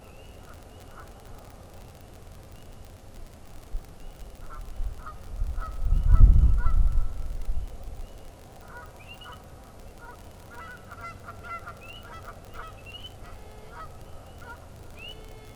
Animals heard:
Canada Goose